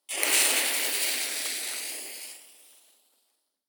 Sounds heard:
fire